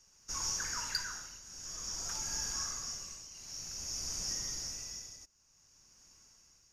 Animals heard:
Black-faced Antthrush, Mealy Parrot, Thrush-like Wren